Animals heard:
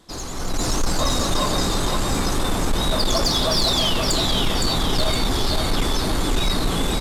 Rufous-collared Sparrow